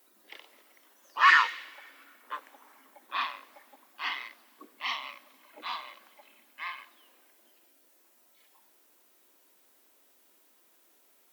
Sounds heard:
bird, wild animals, animal